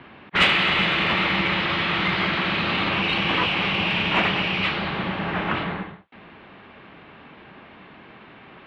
Bus-doors-sound-effect
bus, bus-stop, busstop, cars, traffic, transporation